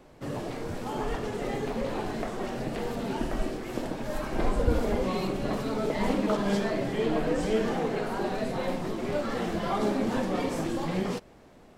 zuidplein-shoppingcentre(mono)
A short recording walking through the shopping centre at Rotterdam Zuidplein.